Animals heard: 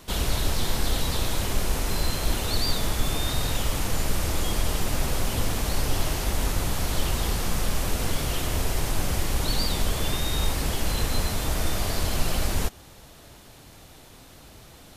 Black-capped Chickadee, Blackburnian Warbler, Eastern Wood pewee, Ovenbird, Red-eyed Vireo